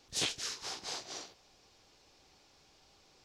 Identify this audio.
I did make this, not ripped from any games or show or anything. It's a combination of my breath and special effects. This is the sound that would play when a Transformer transforms into their alternate mode. Reversing the sound gives the opposite effect-or, "transforming out." This is more of a deeper fuller sound than my other.